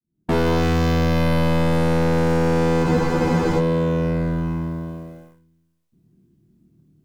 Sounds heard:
bass guitar, guitar, plucked string instrument, musical instrument, music